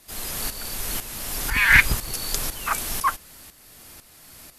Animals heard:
Chinese Hwamei, Eurasian Skylark